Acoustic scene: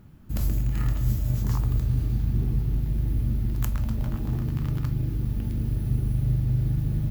elevator